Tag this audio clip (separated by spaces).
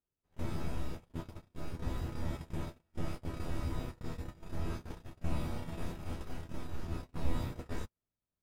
drone effect noise reaktor electronic soundscape